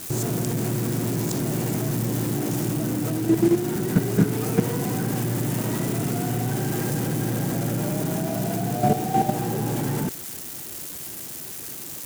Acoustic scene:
subway